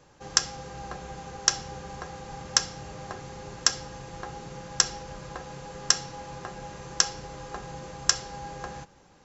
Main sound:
valve